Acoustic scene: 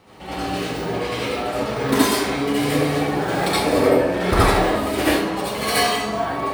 crowded indoor